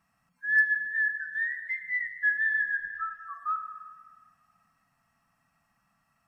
random whistle I WAS gonna use, but I used a different one.